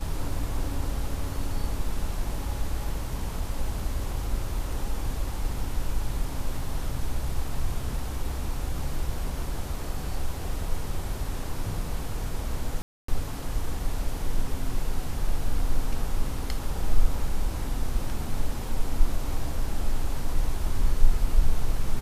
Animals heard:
Black-throated Green Warbler